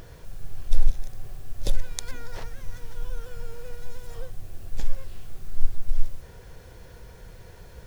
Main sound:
mosquito